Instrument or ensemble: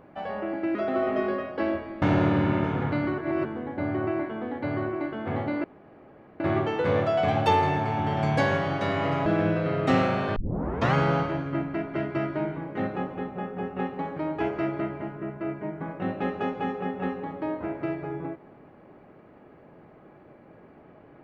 solo piano